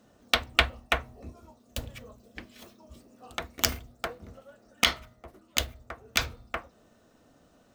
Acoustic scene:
kitchen